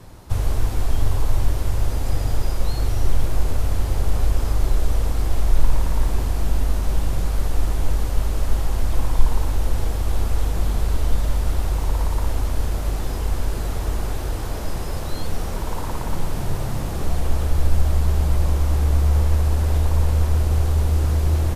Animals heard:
Black-throated Green Warbler, Downy Woodpecker